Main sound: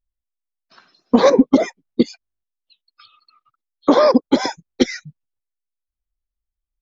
cough